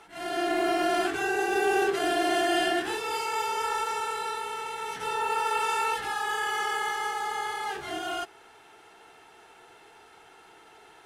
rain stochasticModelTransformation stftMorph
Granular effect over a rain sample by applying stochastic model transformation, (up)scaling time and applying low stoc. factor
granular, texture